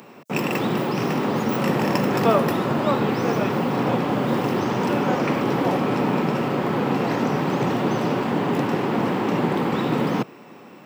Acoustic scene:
park